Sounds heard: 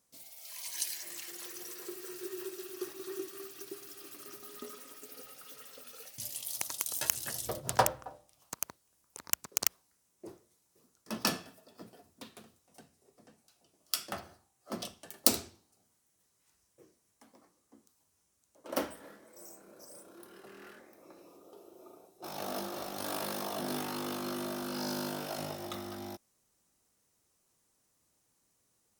coffee machine, footsteps, running water